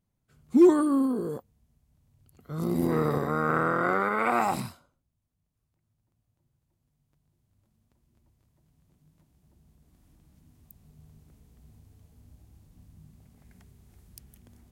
Angry emotions
Angry man emotions reactions fight
man, emotions